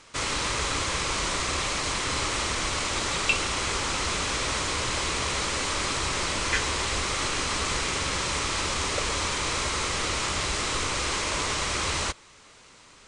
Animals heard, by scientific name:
Boana bischoffi, Sphaenorhynchus surdus